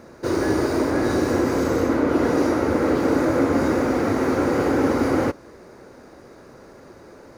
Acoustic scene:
subway